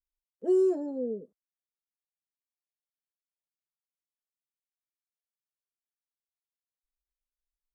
Eurasian eagle-owl (Bubo bubo) - Bird - Animal - Forest - Uhu - Eulen - Greifvögel - Vögel - Wald
V, Animal, eagle-owl, Forest, gel, Bird, Uhu, Greifv, Eulen, owl, Park